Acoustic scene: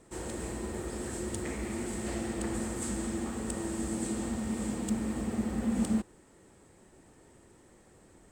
subway station